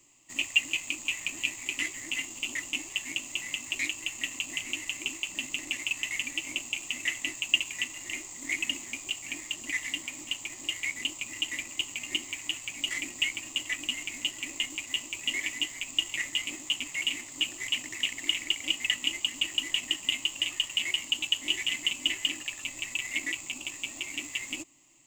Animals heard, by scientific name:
Boana bischoffi, Leptodactylus latrans, Sphaenorhynchus surdus